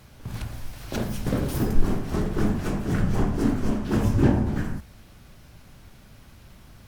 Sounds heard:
walk and footsteps